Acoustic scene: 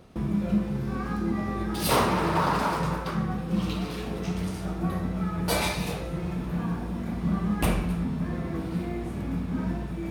cafe